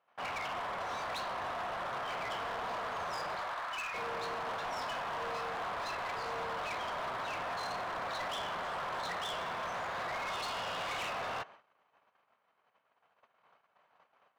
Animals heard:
Gray Catbird, Red-winged Blackbird